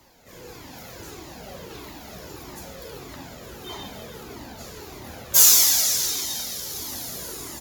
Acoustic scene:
subway station